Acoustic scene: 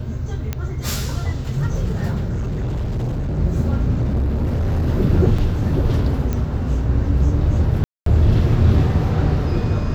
bus